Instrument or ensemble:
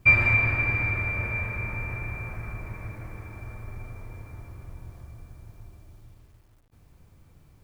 grand piano